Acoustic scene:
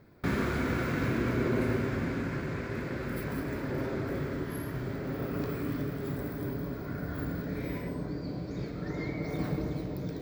residential area